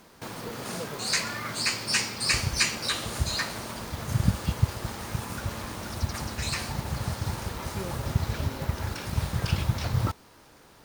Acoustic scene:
park